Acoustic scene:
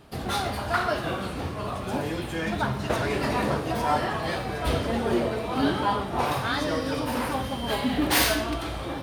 restaurant